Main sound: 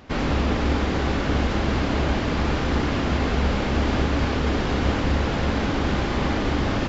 fan